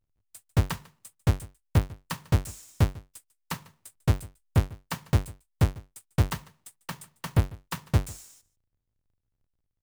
Hip-Hop Drum Loop - 171bpm
Hip-hop drum loop at 171bpm